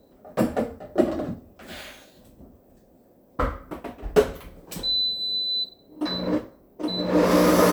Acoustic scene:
kitchen